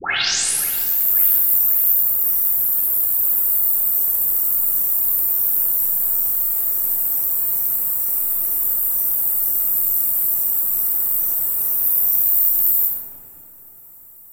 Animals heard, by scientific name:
Ruspolia nitidula